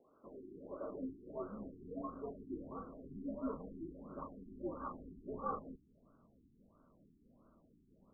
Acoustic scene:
bus